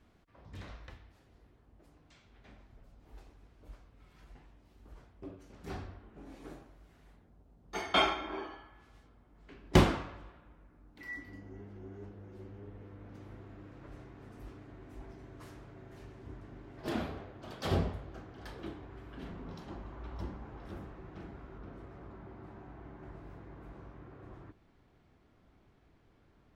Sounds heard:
cutlery dishes, door open close, footsteps, microwave, window open close